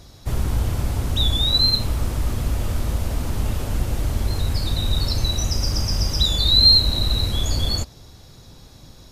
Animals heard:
Eastern Wood pewee, Winter Wren